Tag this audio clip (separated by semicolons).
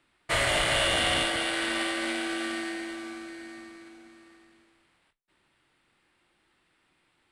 Distorted; Distorted-Drum-Hit; Distorted-Drums; Distorted-One-Shot; Distorted-Single-Hit; Distorted-Splash-Cymbal; Distorted-Splash-Cymbal-One-Shot; Distorted-Splash-Cymbal-Single-Hit; One-Shot; Overblown-Splash-Cymbal; Splash; Splash-Cymbal; Splash-Cymbal-One-Shot; Splash-Cymbal-Single-Hit